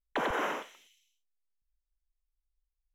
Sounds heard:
gunshot and gunfire, explosion